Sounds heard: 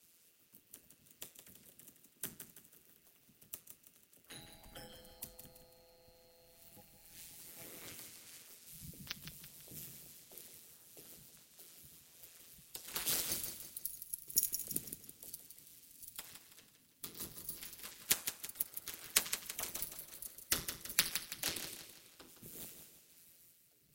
bell ringing, door open close, footsteps, keyboard typing, keychain